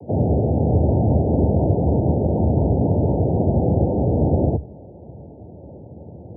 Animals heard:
Amazonian Grosbeak, Buff-breasted Wren, Thrush-like Wren